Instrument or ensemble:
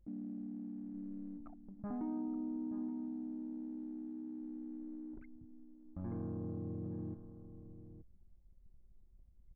electric guitar